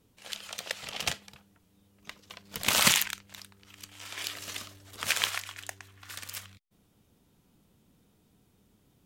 paper crumble
paper being crumbled
OWI, crumble, paper